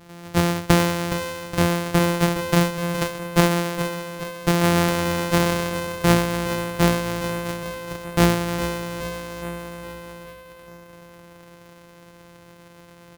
Piano tuning, multiple octaves, tuning unisons in mid-range.